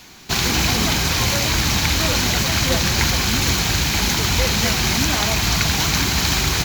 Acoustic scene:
park